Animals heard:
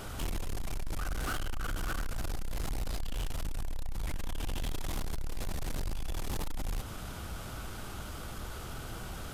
American Crow, Red-eyed Vireo